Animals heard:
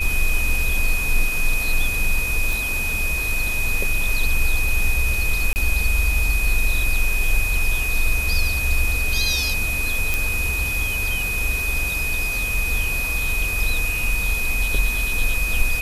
Eurasian Skylark, Hawaii Amakihi